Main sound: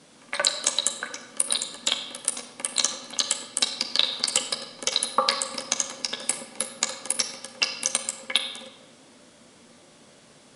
drip